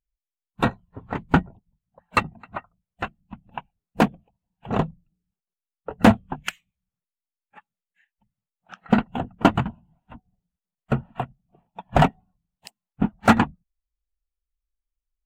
Store Cans Clunking
ambience, can, checkout, clink, clunk, cooling, crinkle, food, produce, store